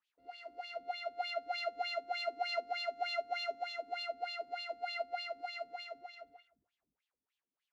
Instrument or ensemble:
violin